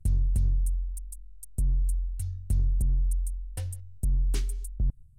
Drumloop A new age starts kick+hihat fill - 2 bar - 98 BPM (no swing)
drum-loop, break, beat, breakbeat, groovy